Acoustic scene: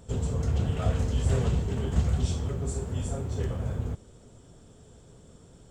bus